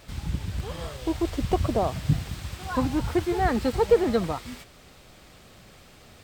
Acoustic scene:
park